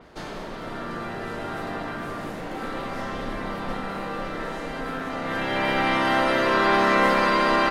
Budapest Cathedral Organ with Tourist Noise 1
H1 Zoom. Cathedral at castle in budapest with tourists with someone playing the organ every now and then